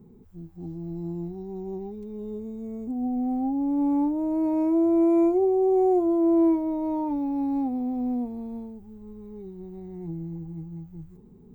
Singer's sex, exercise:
male, scales